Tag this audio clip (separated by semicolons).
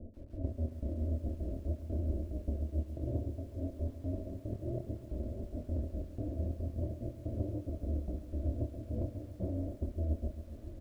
jazzy; Jazz; music; game; videogamemusic